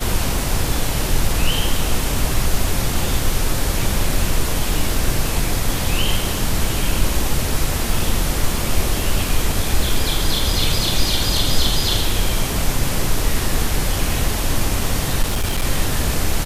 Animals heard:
Ovenbird, Scarlet Tanager